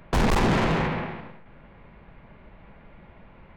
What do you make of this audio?
description for this one is going to be small, this was an inspired replication of an old sound effect using metal tones and aggressive distortion use and editing.
metallic, explosion, loud, fire